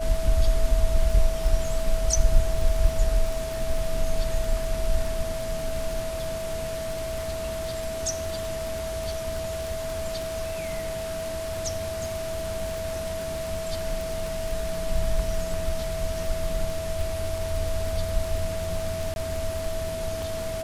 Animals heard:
Rufous-capped Warbler, Rufous-tailed Hummingbird